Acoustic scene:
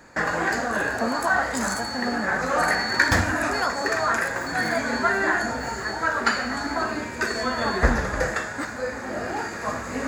cafe